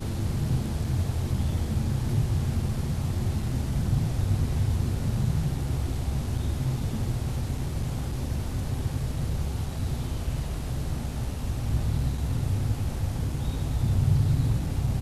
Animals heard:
American Goldfinch